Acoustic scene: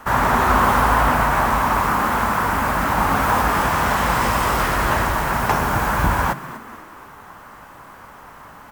street